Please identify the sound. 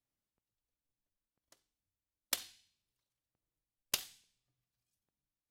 Windows being broken with vaitous objects. Also includes scratching.
break, indoor, breaking-glass, window